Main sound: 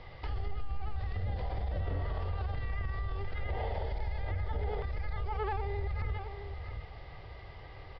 mosquito